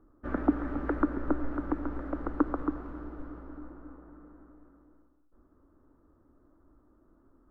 hf-7302 110bpm Tranceform!
A techno interlude @110bpm. 8 seconds. Made with TS-404. Thanks to HardPCM for the find, this is a very useful loop tool!
acid, acid-bass, loop, electronica, techno, 110bpm, ts-404, electro, bass, dance, interlude